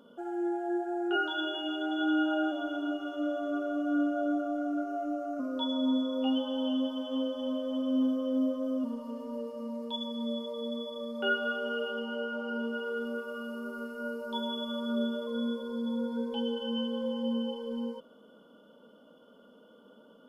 1.This sample is part of the "Padrones" sample pack. 2 minutes of pure ambient droning soundscape. Nice ambient melodies.